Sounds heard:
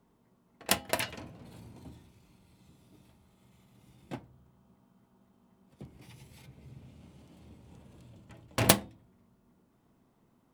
drawer open or close, domestic sounds and home sounds